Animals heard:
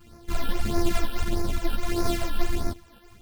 Mourning Warbler, Ovenbird, Red-eyed Vireo